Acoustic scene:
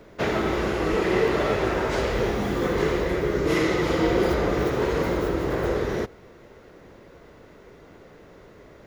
restaurant